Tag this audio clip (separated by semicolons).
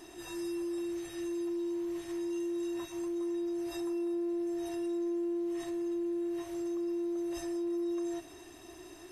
domestic-sounds; field-recording; instrument; tibetan-bowl; vibration